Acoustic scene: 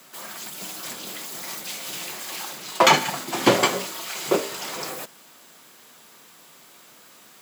kitchen